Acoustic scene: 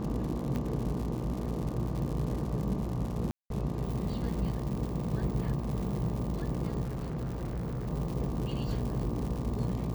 subway